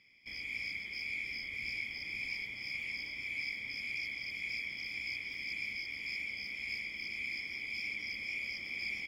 sherman 29aug2009tr20
crickets, sherman-island